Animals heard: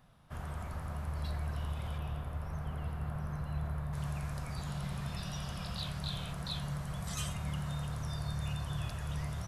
Common Grackle, Red-winged Blackbird, Song Sparrow